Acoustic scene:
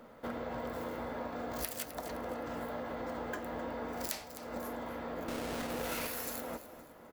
kitchen